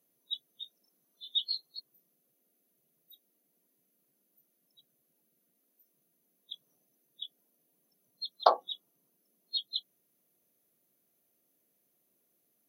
Sparse birdsong, evening, sagebrush plateau of northern New Mexico.
bird, birds, birdsong, field-recording, nature, wildlife